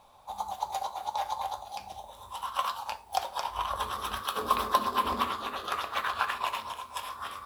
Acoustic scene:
restroom